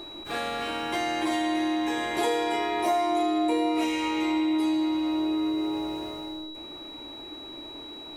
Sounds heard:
harp, musical instrument, music